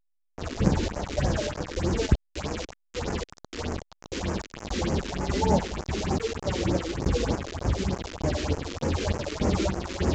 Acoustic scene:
cafe